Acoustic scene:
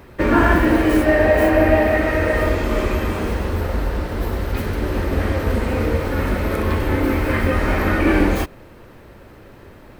subway station